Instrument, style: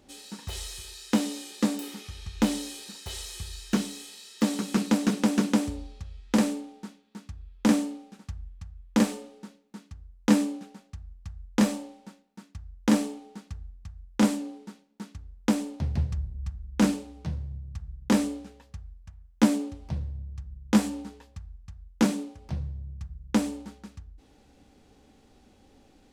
drum kit, funk